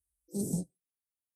hf junkharmonica c
A traditional spasm band instrument: A comb with a piece of paper over it.